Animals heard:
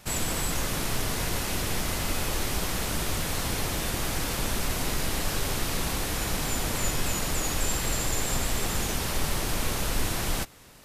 Golden-crowned Kinglet, Red-breasted Nuthatch